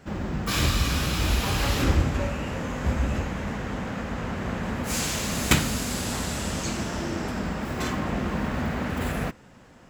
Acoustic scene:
subway